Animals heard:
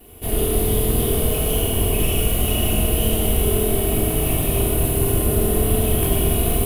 Ovenbird, Red-eyed Vireo, Scarlet Tanager, Veery